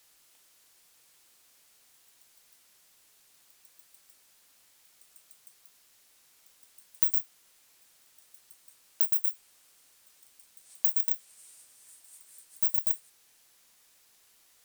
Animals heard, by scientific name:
Poecilimon zimmeri